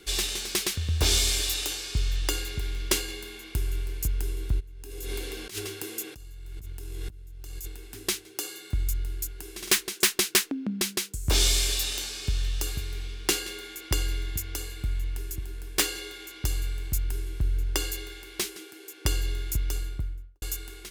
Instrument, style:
drum kit, rock